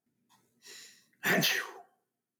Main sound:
sneeze